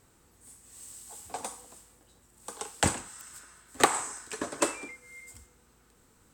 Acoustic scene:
kitchen